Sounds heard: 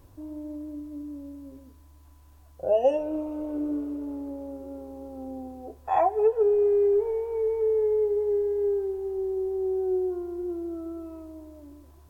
dog, domestic animals and pets, animal